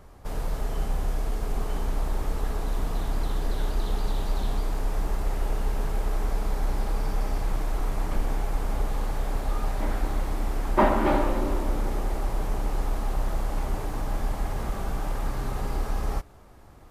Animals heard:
Northern Parula, Ovenbird